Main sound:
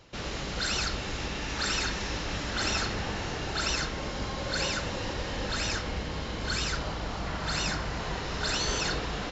slide rail